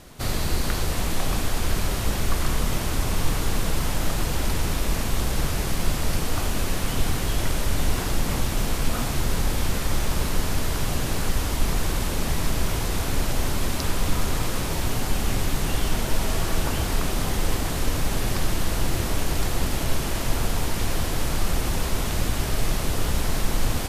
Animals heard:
Pine Warbler